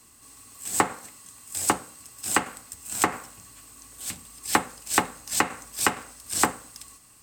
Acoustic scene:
kitchen